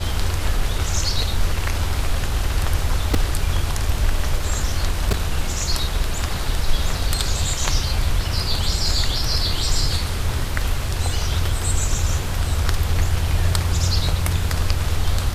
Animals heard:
Black-capped Chickadee, Common Yellowthroat, Ovenbird